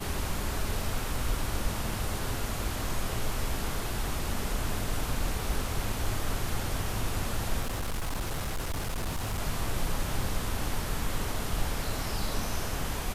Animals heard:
Black-throated Blue Warbler